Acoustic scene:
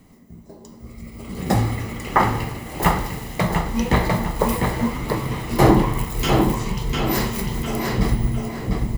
elevator